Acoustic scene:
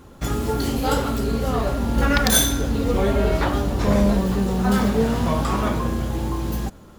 crowded indoor